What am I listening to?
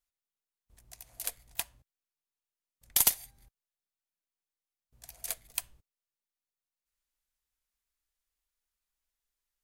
Minolta Camera Shutter
Here is a nice wind up and release shutter sound from a Minolta film camera